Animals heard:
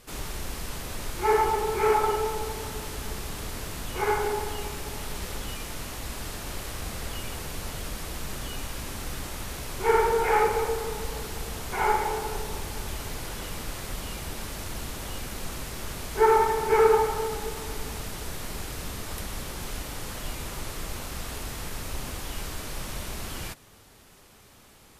American Robin